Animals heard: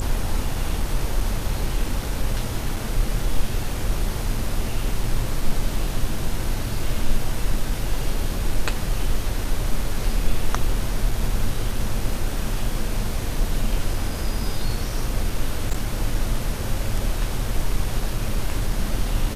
Black-throated Green Warbler